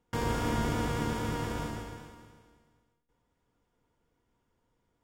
PPG 011 Dissonant Organ Chord E1
This sample is part of the "PPG
MULTISAMPLE 011 Dissonant Organ Chord" sample pack. It is a dissonant
chord with both low and high frequency pitches suitable for
experimental music. In the sample pack there are 16 samples evenly
spread across 5 octaves (C1 till C6). The note in the sample name (C, E
or G#) does not indicate the pitch of the sound but the key on my
keyboard. The sound was created on the PPG VSTi. After that normalising and fades where applied within Cubase SX.
dissonant, multisample, ppg